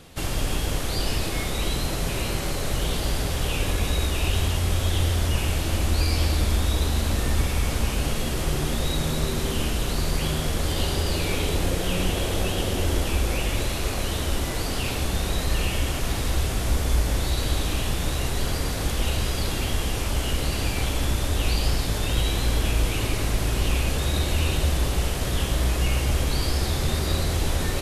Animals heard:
Eastern Wood-Pewee, unidentified bird